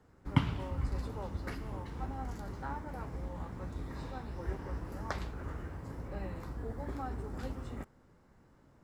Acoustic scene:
residential area